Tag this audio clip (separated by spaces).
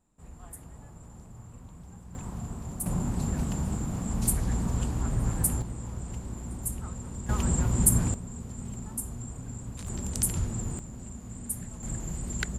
digital electet field-recording microphone people test